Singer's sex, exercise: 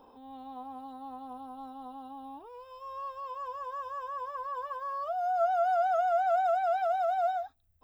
female, long tones